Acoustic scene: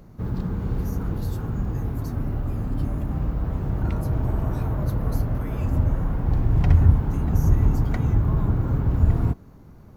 car